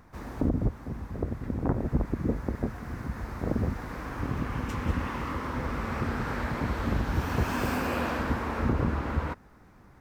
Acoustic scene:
street